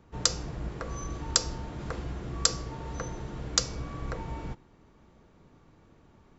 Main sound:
valve